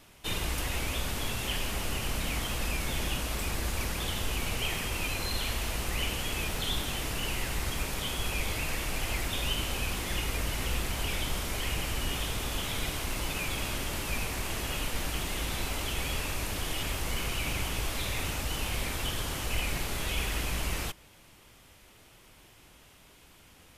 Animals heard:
American Robin, Hermit Thrush